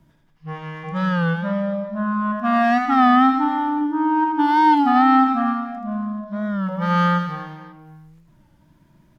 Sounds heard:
wind instrument and woodwind instrument, musical instrument, music